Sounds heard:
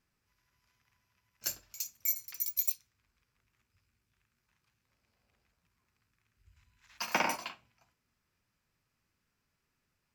keychain